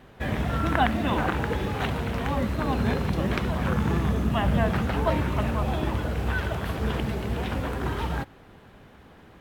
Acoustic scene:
park